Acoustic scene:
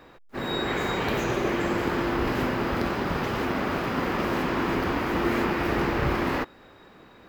subway station